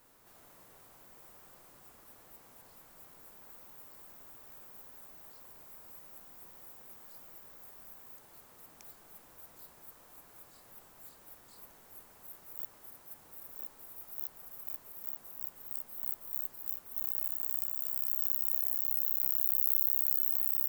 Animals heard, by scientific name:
Stenobothrus rubicundulus